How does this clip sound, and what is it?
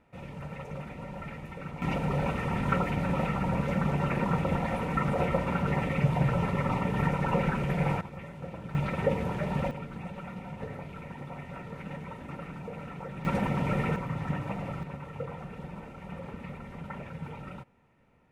water pump sewer water stream
Water pump goes to a sewage system that is audible moving a lot of water.
sewer, stream, water, waterpump